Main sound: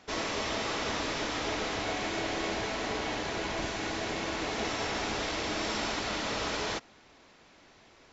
fan